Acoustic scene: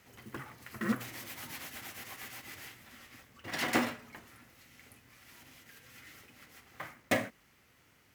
kitchen